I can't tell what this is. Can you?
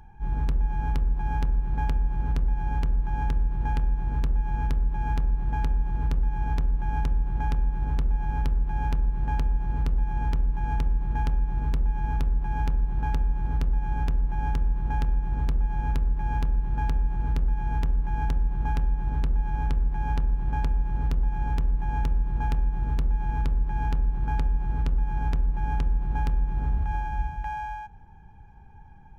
techno music loop